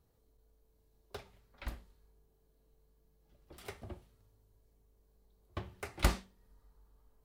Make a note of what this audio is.
opening and closing an oven with a few variations